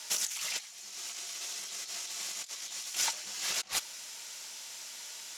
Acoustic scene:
kitchen